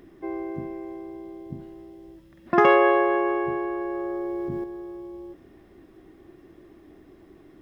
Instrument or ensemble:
electric guitar